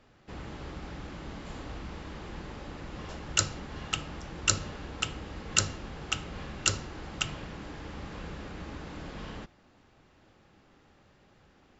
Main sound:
valve